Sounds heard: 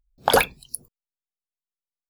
drip, liquid